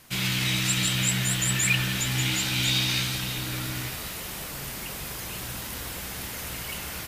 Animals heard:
Red-cheeked Cordonbleu